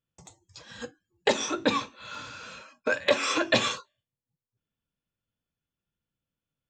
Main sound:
cough